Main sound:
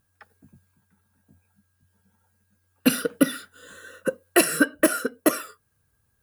cough